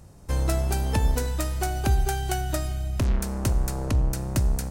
I used Ableton Live and used a loop with added bass and a simple drum beat.